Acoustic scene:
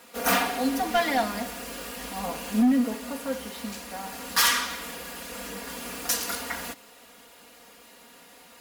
restaurant